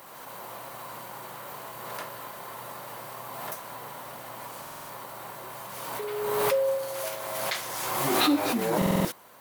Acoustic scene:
elevator